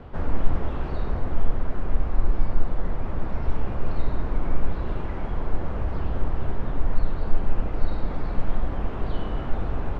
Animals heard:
Blue-headed Vireo, Red-eyed Vireo